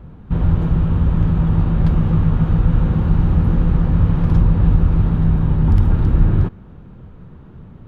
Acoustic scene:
car